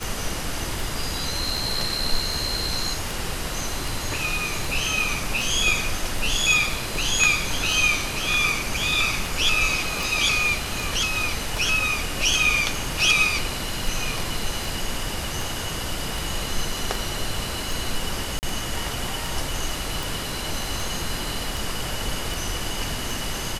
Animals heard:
Brown Jay